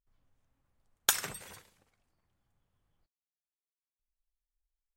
breaking a glass
Sound of a glass falling and breaking.
breaking, glass, OWI, shatter